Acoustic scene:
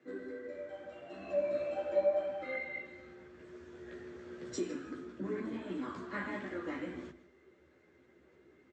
subway station